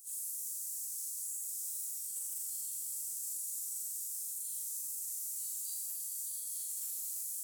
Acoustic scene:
park